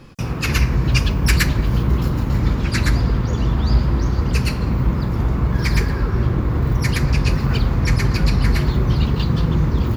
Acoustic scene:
park